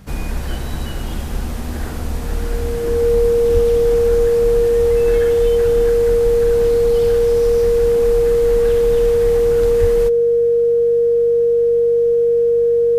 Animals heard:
Hermit Thrush, Northern Parula